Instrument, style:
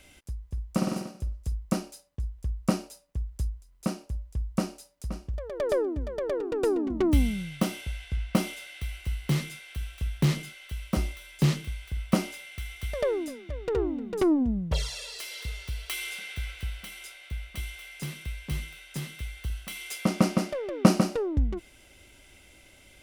drum kit, latin